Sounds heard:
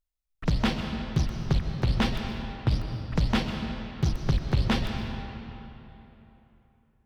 scratching (performance technique), musical instrument, music